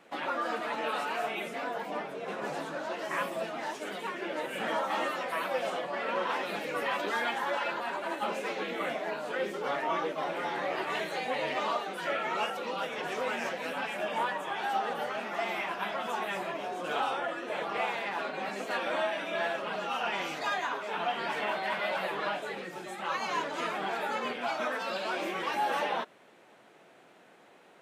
I was at a party tonight and it was incredibly loud in the kitchen. I recorded one full minute with my iPhone. Enjoy.